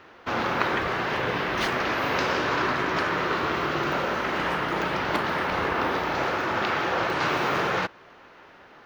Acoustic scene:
residential area